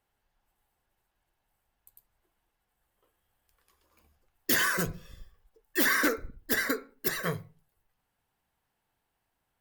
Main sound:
cough